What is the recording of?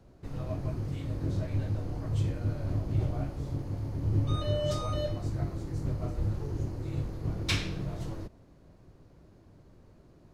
13 cremallera int
inside the 'cremallera' of núria, a little train climbing the Pyrenees mountains
ambiance, atmo, atmos, atmosphere, background, background-noise, boarding, bounce, clang, clatter, cremallera, electric, electrical, electric-train, express, field-recording, iron, junction, knock, local, locomotive, metal, noise, noises, passenger-train, pond, rail, rail-road, rail-way, railway